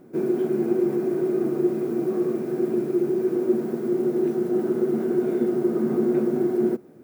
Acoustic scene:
subway